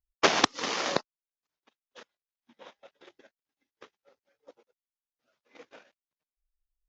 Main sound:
cough